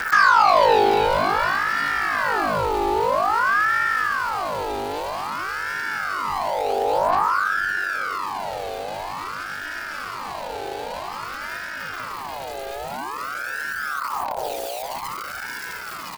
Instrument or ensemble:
harpsichord